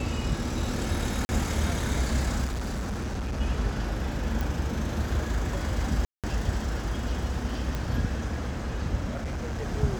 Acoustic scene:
street